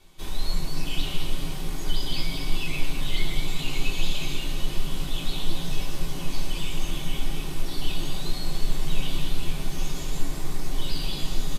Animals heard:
American Robin, Black-capped Chickadee, Black-throated Green Warbler, Red-eyed Vireo